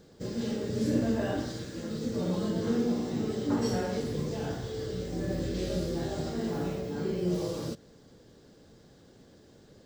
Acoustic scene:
crowded indoor